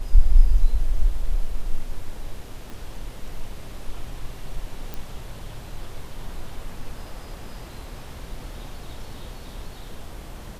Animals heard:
Black-throated Green Warbler, Ovenbird